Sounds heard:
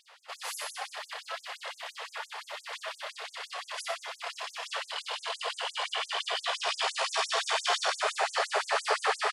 motor vehicle (road), vehicle